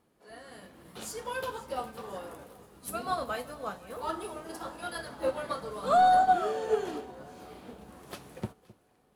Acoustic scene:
cafe